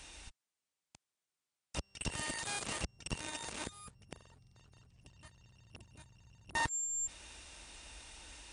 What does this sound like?
importing a blender model i made into audacity using the import raw function.
(warning: contains high frequency noise)
buzzing, random